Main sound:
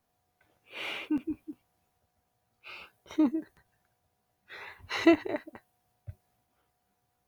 laughter